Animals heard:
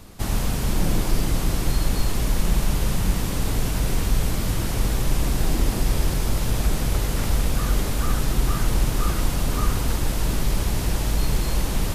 American Crow, Black-throated Green Warbler, Dark-eyed Junco